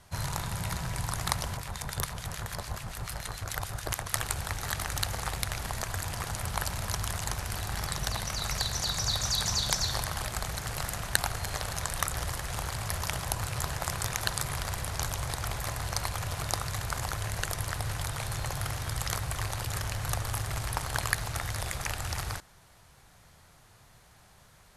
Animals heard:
Ovenbird